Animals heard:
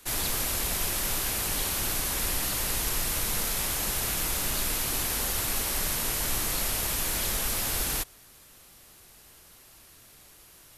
House Finch